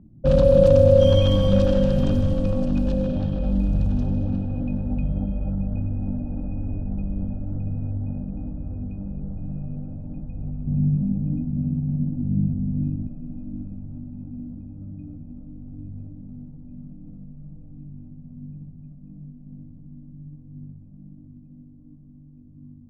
This is a deeply textured and gentle pad sound. It is multisampled so that you can use it in you favorite sample. Created using granular synthesis and other techniques. Each filename includes the root note for the particular sample.